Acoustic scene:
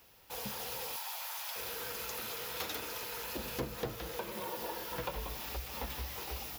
kitchen